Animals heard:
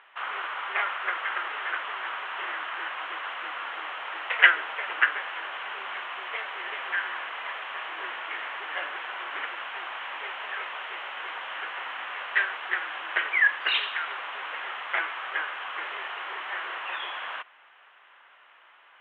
Gray Catbird